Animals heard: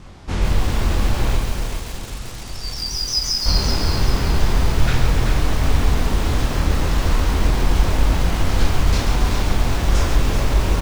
Yellow-rumped Warbler